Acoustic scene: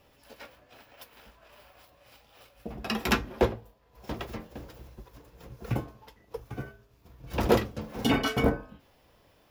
kitchen